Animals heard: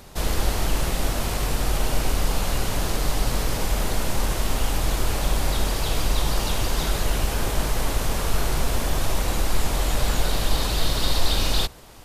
Black-and-white Warbler, Ovenbird